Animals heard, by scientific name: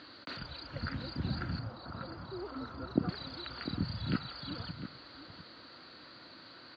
Gryllus campestris